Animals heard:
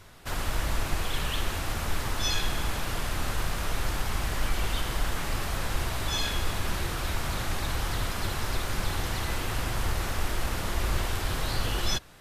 Blue Jay, Red-eyed Vireo